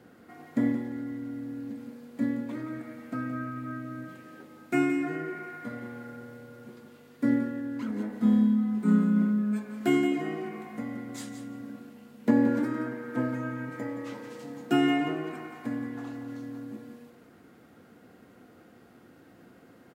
String glide
Uneek guitar experiments created by Andrew Thackray